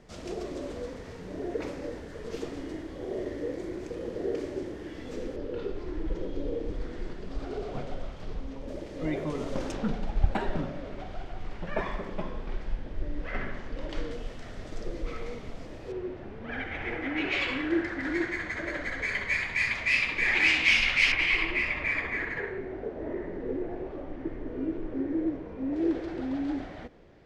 Khatmandu Palace Pigeons
Pigeons singing in courtyard.
birds, reberbarant, temple